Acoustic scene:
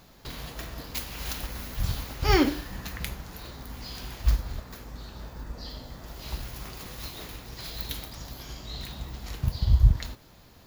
park